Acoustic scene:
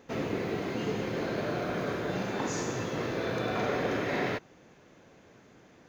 subway station